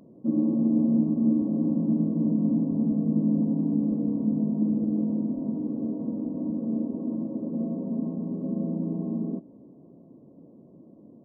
Layered sounds recorded outdoors in an ambient setting over time and compressed.
Effected and mixed in Audacity using a 2013 Macbook Pro.
background, background-sound, sound, soundscape